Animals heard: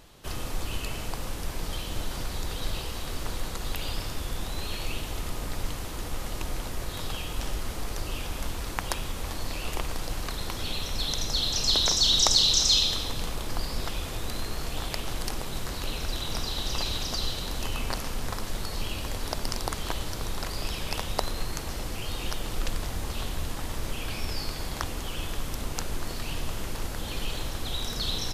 Eastern Wood pewee, Ovenbird, Red-eyed Vireo